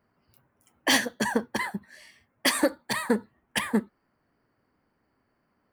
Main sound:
cough